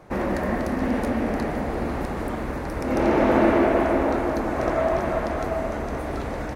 train station france(bordeaux)
A-B recording. Bordeaux (France) train station.
ambience, train-station, sncf